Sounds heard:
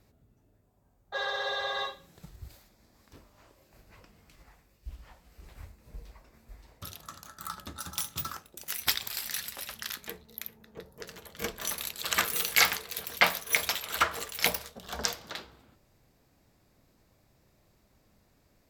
bell ringing, door open close, footsteps, keychain